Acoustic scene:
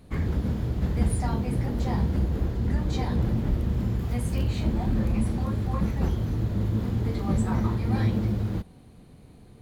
subway